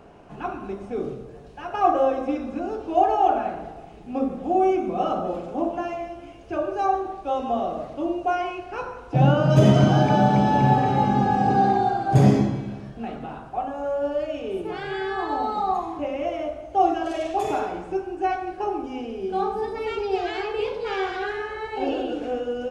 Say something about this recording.
BR 046-1 VN HanoiTheater
Traditional Vietnamese theatre and music, recorded near Hoan Kiem Lake, in Hanoi.
Recorded in October 2008, with a Boss Micro BR.